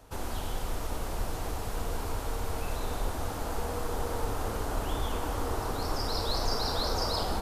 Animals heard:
Blue-headed Vireo, Common Yellowthroat